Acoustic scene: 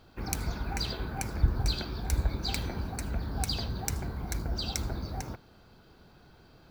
park